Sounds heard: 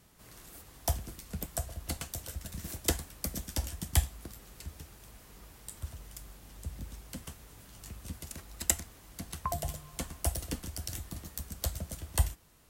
keyboard typing, phone ringing